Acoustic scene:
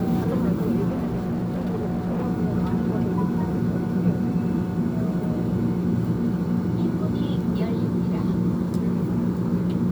subway